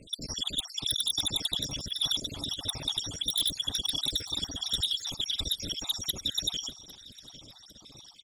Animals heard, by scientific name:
Loxoblemmus arietulus